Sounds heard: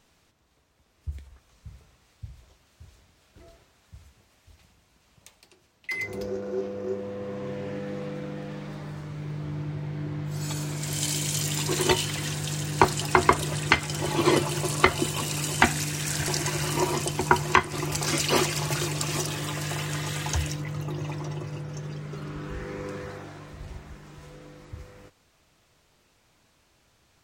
cutlery dishes, footsteps, microwave, running water